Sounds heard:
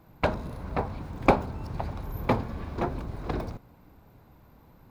walk and footsteps